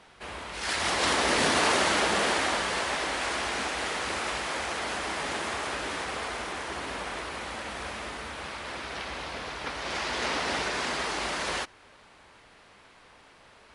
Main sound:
waves